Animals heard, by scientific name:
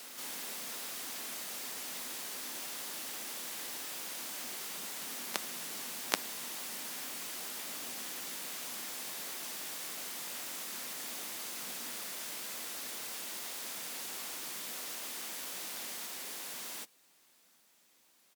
Isophya modestior